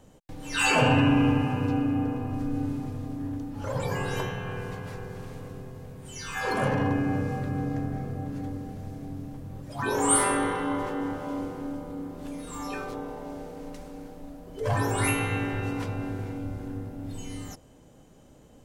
Symponium disc player played with a fingernail
Sweeping a fingernail along the metal comb of a 'symphonium' music box.
Shot handheld on a Sennheiser KE66 (so there is some clothing rustle).
– hello! You're under no obligation, but I'd love to hear where you've used it.
magic, magical, spell, sweeping, symphonium, transition, wand